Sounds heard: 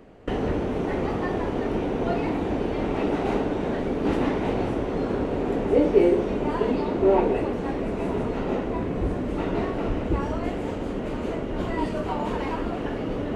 subway and metro and underground, rail transport, vehicle